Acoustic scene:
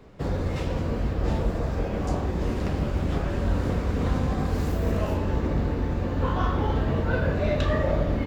crowded indoor